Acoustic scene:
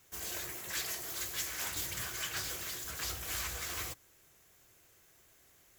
kitchen